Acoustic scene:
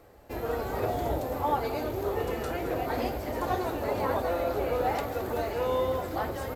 crowded indoor